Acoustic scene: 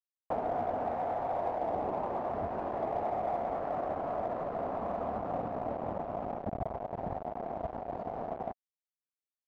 street